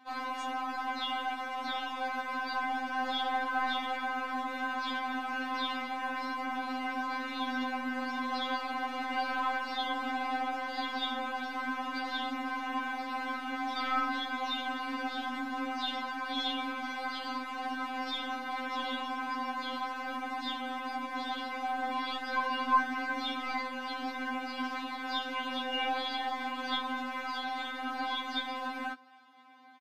Sunny day outside Dia soleado exterior
Sunny day outdoor in spring in a city